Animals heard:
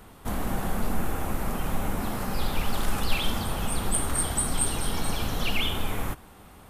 Blackpoll Warbler, Ovenbird, Red-eyed Vireo